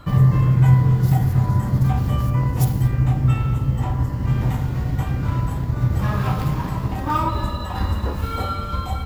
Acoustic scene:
elevator